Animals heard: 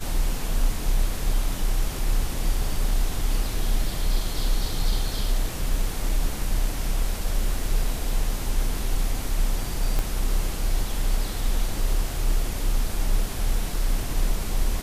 Black-throated Green Warbler, Ovenbird